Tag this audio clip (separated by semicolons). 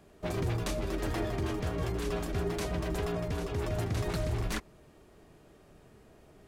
music; synthesis